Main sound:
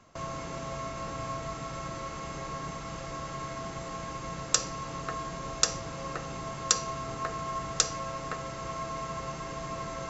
valve